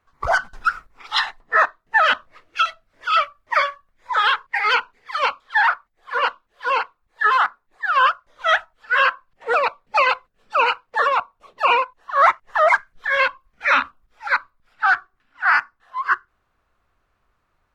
Rubber Squeak Type 05 192 Mono
Using a wet rubber sandal to produce a range of different rubber squeaks. Intended for foley but possibly useful for more abstract sound design & creatures.
comical, creak, formant, rubber, squeak, squeaking, squeaky, vowel, wet